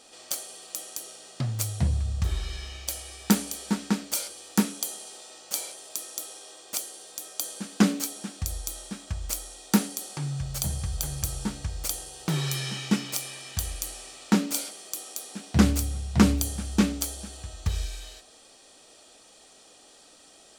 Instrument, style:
drum kit, jazz